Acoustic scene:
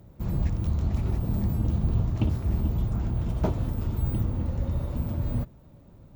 bus